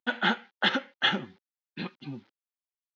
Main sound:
throat clearing